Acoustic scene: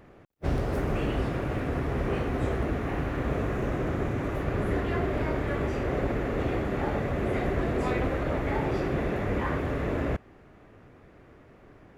subway